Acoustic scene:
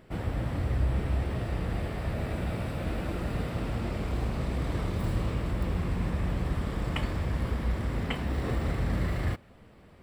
residential area